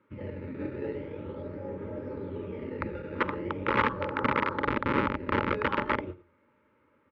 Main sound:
speech